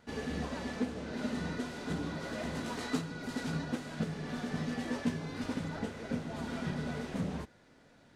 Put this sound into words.
Station Leon2
Recording in train station of Leon, Spain, with a crowd of people enjoying a folklore band. The microphone is moving, traveling past the crowd, lots of noise and voices